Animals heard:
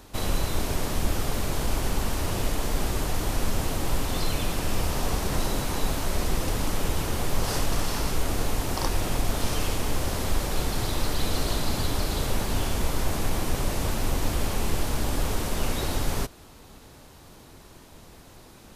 Black-throated Green Warbler, Ovenbird, Red-eyed Vireo